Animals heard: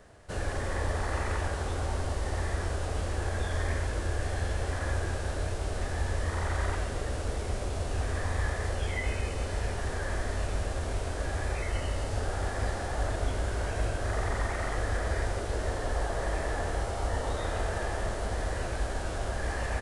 Wood Thrush